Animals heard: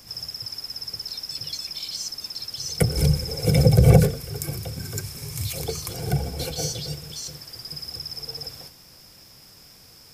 Fork-tailed Drongo